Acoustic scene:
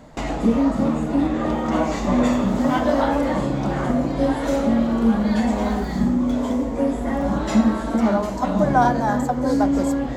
crowded indoor